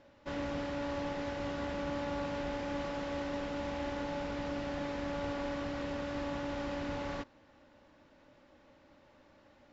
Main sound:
fan